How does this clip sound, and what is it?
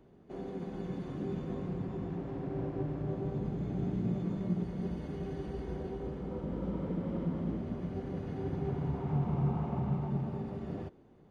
In the belly of the beast
A soundscape I created for fun that can best be described as sounding like standing inside some kind of giant living monster.
Created using a voice sample reversed and slowed down and a drum sample slowed down.